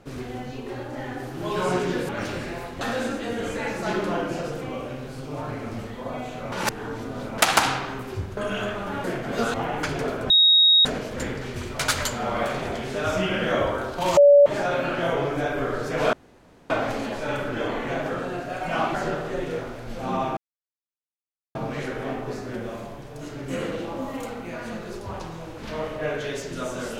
film set roomy voices and gaffers working thuds, gels rolling up in large hall2
crew, film, gaffers, roomy, set, voices, working